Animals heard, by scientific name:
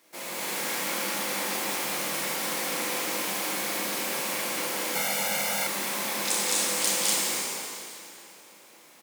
Chorthippus brunneus